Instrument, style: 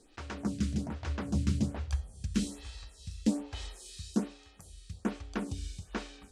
drum kit, blues